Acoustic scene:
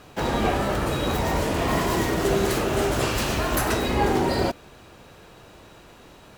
subway station